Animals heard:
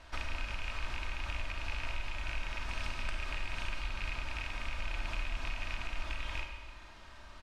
Red-eyed Vireo